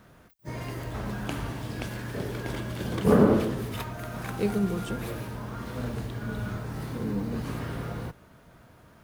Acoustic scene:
cafe